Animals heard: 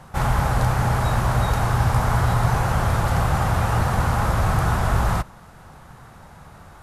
Song Sparrow